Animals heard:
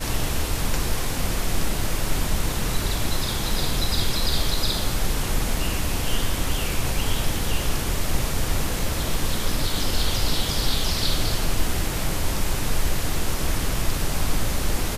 Ovenbird, Scarlet Tanager